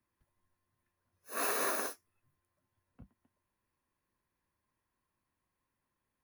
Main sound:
sniff